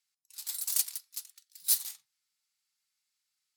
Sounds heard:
cutlery and silverware, domestic sounds and home sounds